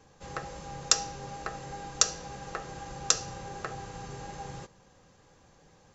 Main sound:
valve